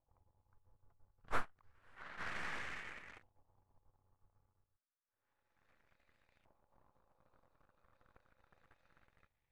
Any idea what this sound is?
Soda Water Bottle
shaking a bottle of soda water and opening it with a fizzling noise